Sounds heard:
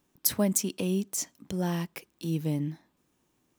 female speech and woman speaking, speech, human voice